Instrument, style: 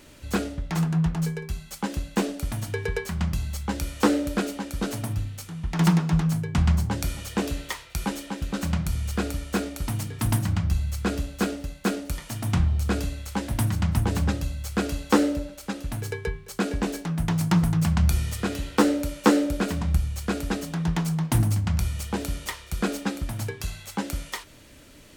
drum kit, latin